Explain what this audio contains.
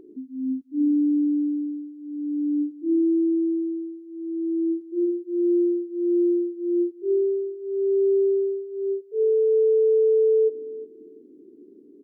Do Major scale in three system. Firstly one by one, then Pythagoras + Just Intonation (5 limit), Pythagoras + 12TET, Just Intonation + 12TET, and at the end Pythagoras + Just Intonation + 12TET alltogether. Reference notes are La4 and their frequencies are 440Hz each.
Sinus waveform.
Prepared using Csound.